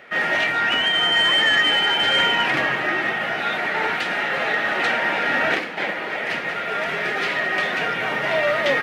Rome San Giovanni 15ott2011 Riots
People during the riots in Piazza San Giovanni (Italy) on October 15th 2011. At the end a police truck was blocked by the crowd who rejoy and scream.
crowd, crowd-scream, field-recording, live-recording, people, riots, square-sound